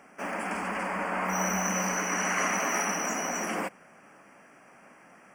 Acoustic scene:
bus